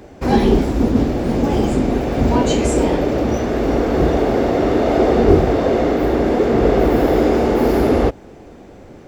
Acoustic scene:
subway